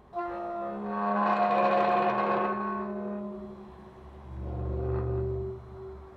Heavy wrought-iron cemetery gate opening. Short sample of the groaning and rattling sound of the hinges as the gate is moved. Field recording which has been processed (trimmed and normalized).
hinges, groan, iron, gate, creak, metal